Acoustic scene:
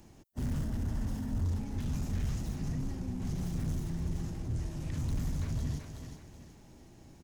bus